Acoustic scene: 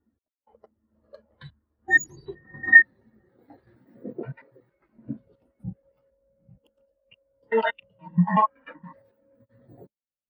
elevator